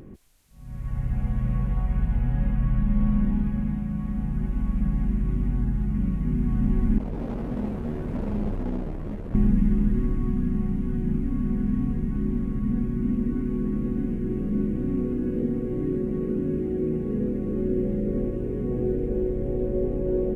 A sound to use for background sound - music or meditation. I made this with FL Studio.
ambient, atmosphere, ambiance, background, background-sound, meditate, soundscape